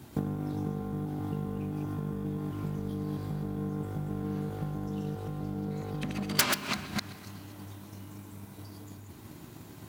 humming noise of a vintage Telefunken valve radio, with sound of switching off at the end.
antique, flickr, hum, telefunken, valve-radio